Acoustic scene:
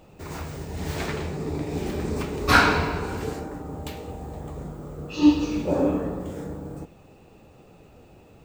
elevator